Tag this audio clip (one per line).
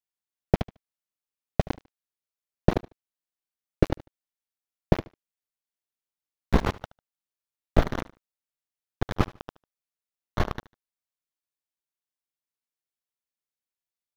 Footstep
Footsteps
dirty
feet
field-recording
foot
game
ground
snow
step
tile
video
walk
water